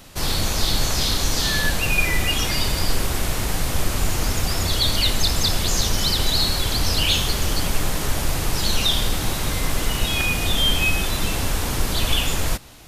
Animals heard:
Hermit Thrush, Indigo Bunting, Ovenbird, Red-eyed Vireo